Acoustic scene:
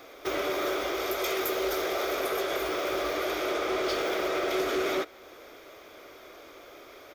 bus